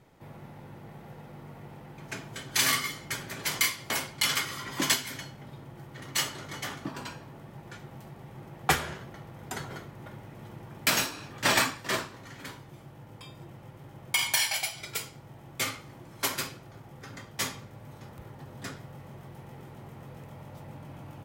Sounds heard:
cutlery dishes, microwave